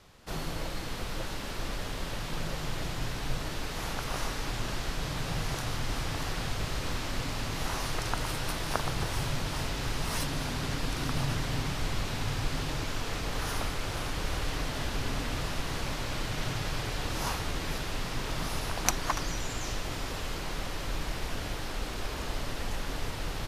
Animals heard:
American Redstart